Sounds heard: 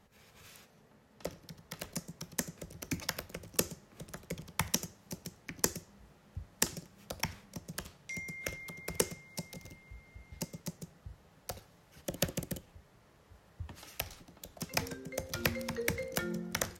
keyboard typing, phone ringing